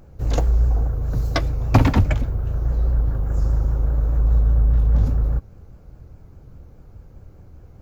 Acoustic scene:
car